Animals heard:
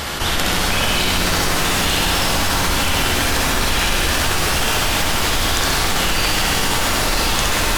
Eastern Wood pewee, Red-eyed Vireo